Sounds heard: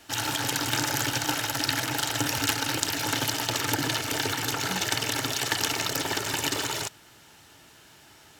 water tap and faucet, liquid, domestic sounds and home sounds